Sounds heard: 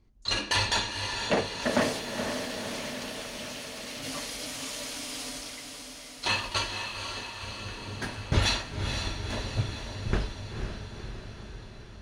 cutlery dishes, running water